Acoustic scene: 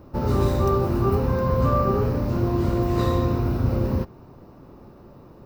cafe